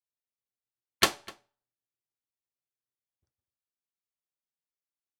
Snap Trap
Mouse trap snapping.
cheese, mouse, ouch, snap, trap